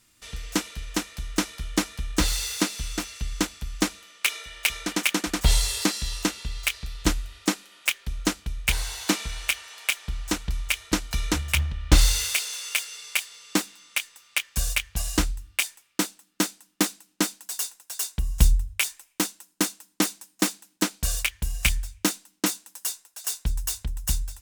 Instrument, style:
drum kit, soul